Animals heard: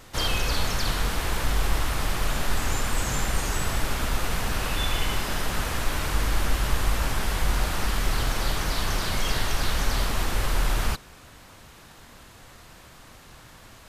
Blackburnian Warbler, Ovenbird, Wood Thrush